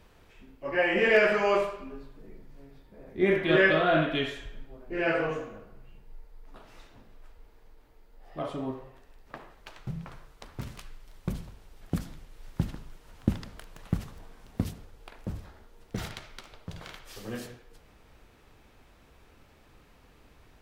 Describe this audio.
BLODIGT AT04 1